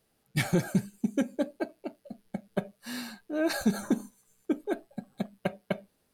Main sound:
laughter